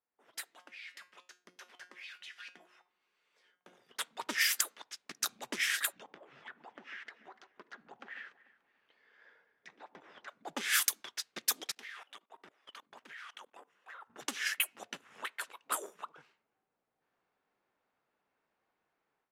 Beatboxing beats and SFX to pull from - all done with my vocals, no processing.
bass, beat, beatbox, beatboxing, chanting, detroit, drum, drumset, echo, fast, hi-hat, hiphop, human, loop, looping, loops, male, man, SFX, snare, strange, tribal, tribalchanting, weird